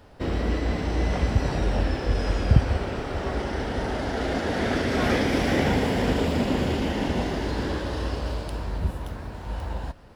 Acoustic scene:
residential area